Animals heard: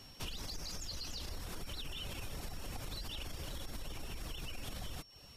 Chestnut-sided Warbler, Red-eyed Vireo